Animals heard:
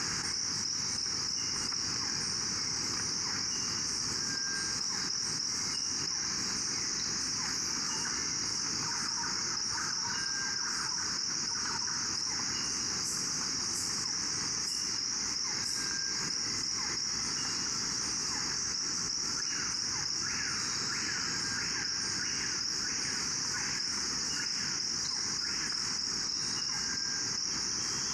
Barred Forest-Falcon, Dusky-throated Antshrike, Hauxwell's Thrush, Screaming Piha, Thrush-like Wren